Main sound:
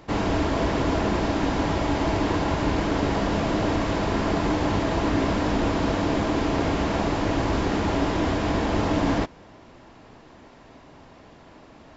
fan